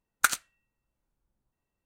Metal Clang sound
Sound of a stamp being released from its locked position. Recorded in stereo with a TASCAM DR-100MKII.
clang, clank, metal, metallic, ting